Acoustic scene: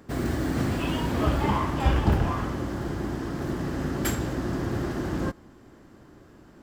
subway